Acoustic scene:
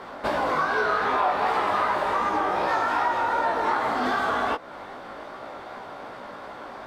crowded indoor